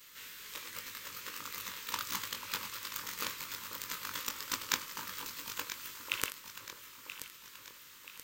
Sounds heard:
keyboard typing